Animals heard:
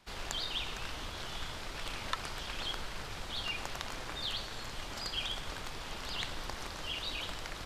Red-eyed Vireo